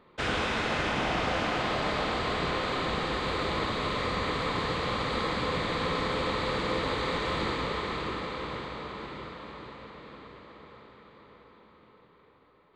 Result of a Tone2 Firebird session with several Reverbs.